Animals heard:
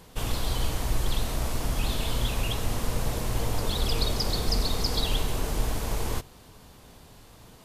Ovenbird, Red-eyed Vireo